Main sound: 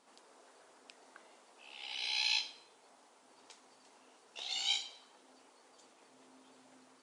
bird chirp